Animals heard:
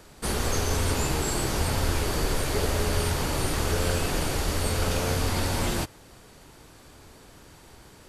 Chestnut-capped Brushfinch